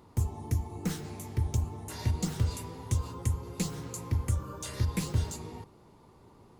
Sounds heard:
drum kit, percussion, musical instrument, music